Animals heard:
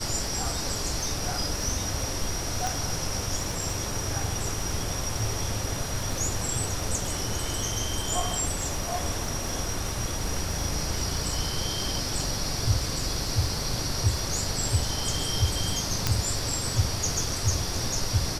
Andean Emerald